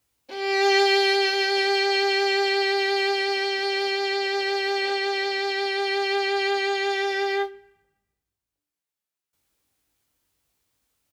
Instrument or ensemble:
violin